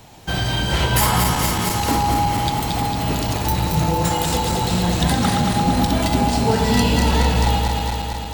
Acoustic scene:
restaurant